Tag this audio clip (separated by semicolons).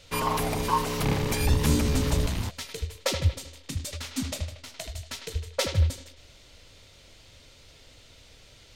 ambeint; soundscape; experimental